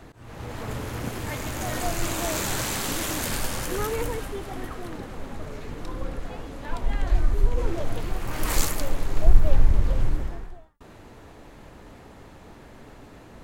VELODROMO BOGOTA ciclas pasando varias velocidades 2
Proyecto SIAS-UAN, trabajo relacionado a la bicicleta como objeto sonoro en contexto de paisaje. Velódromo de Bogotá. Registros realizados por: Jorge Mario Díaz Matajira y Juan Fernando Parra el 6 de marzo de 2020, con grabadores zoom H6 y micrófonos de condensador
Bicicleta-sonora, bicycle-sounds, paisaje-sonoro, Proyecto-SIAS, soundscape